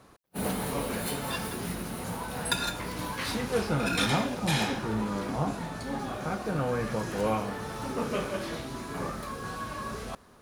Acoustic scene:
restaurant